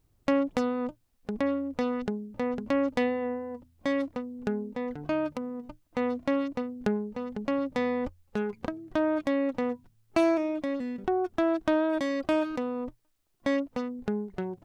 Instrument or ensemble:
acoustic guitar